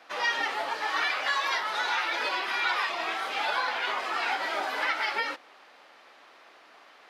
Children entering school
Criançças chegando à escola Sandoval, Ibirité, Brasil.